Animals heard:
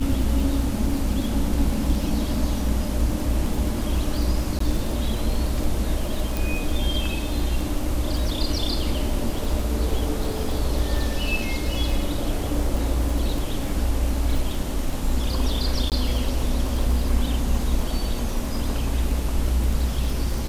Eastern Wood pewee, Hermit Thrush, Mourning Warbler, Ovenbird, Red-eyed Vireo